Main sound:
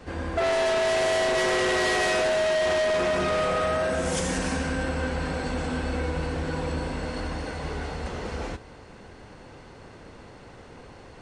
train